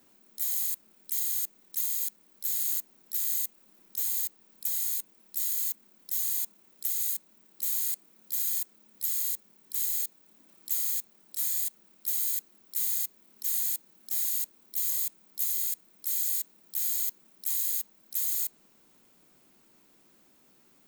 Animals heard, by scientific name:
Pseudosubria bispinosa